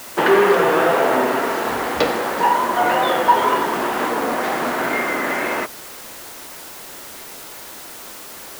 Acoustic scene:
subway station